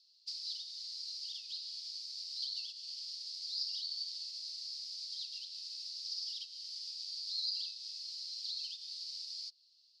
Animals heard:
Red-eyed Vireo